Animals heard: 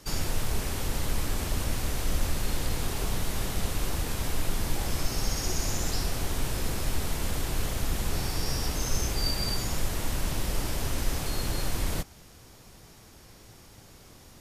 Black-throated Green Warbler, Northern Parula